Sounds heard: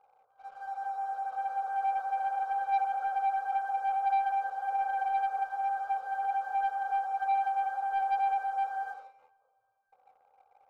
bowed string instrument, musical instrument, music